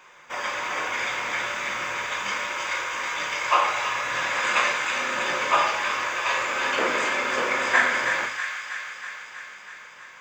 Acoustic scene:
subway